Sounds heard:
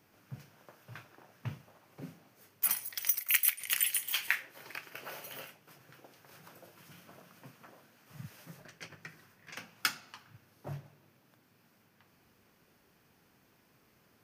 door open close, footsteps, keychain